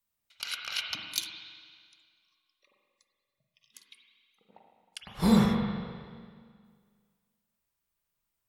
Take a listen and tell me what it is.
Swig From Flask With Breath
A swig from a metal flask with a drink and a breath from the "spirit"
gulp, flask, metal, drink, swig, unscrew